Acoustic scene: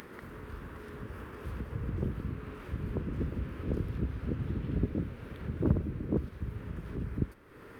residential area